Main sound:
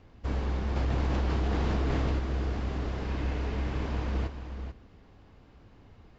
fan